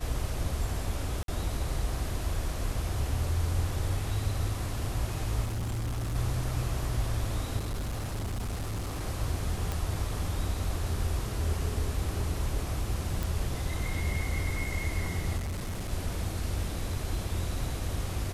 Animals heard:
Pileated Woodpecker